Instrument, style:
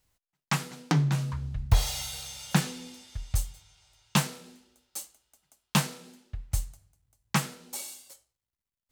drum kit, rock